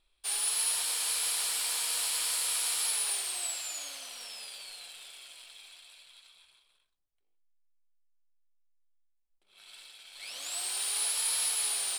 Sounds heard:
drill, power tool, tools